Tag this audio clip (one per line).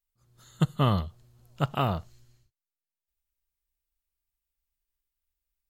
amity
benevolence
charity
cordiality
fellowship
friendliness
friendship
goodwill
human
kindness
male
man
vocal
voice
wordless